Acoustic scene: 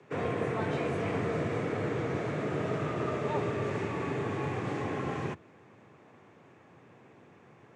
subway